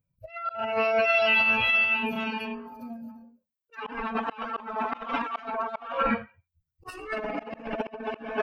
grazer call
A trumpeting roar-like sound I made by dragging a heavy metal chair across a cement floor. Edited in Audacity.